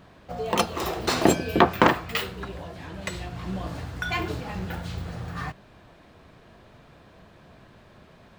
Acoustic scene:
restaurant